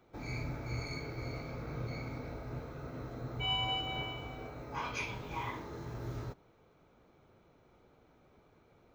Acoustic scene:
elevator